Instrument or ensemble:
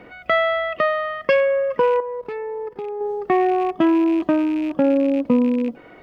electric guitar